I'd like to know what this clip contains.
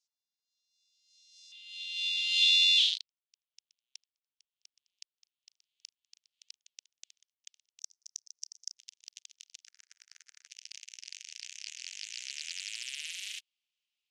Squelch Saw
effect, bazzile, SFX, lead, squelch, modular, sound-design, synth, FX